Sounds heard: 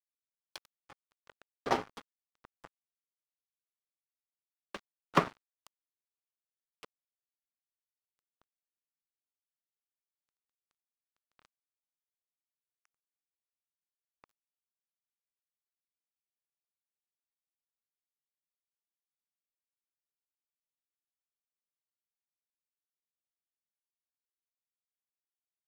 cutlery dishes, footsteps, microwave